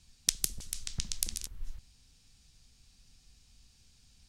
dice roll02
Dice rolled on stone floor. Recording hardware: LG laptop running Audacity software + Edirol FA66 Firewire interface